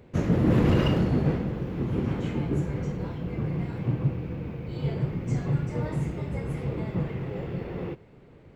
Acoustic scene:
subway